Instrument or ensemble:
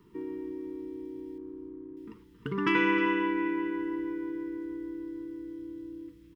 electric guitar